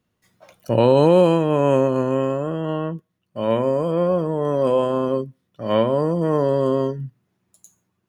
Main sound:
throat clearing